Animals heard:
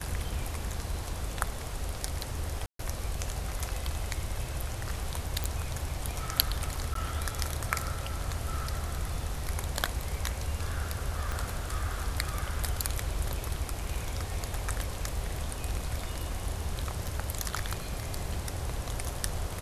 American Crow